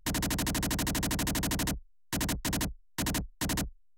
Automatic weapon firing
The sound of an automatic weapon being fired, perhaps suitable for a videogame. Created using the Willhelm Scream as source material and distorting the life out of it.
automatic, burst, effect, firing, game, gun, shooting, videogame, weapon